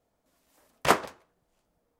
Dropping Books
Dropping, Floor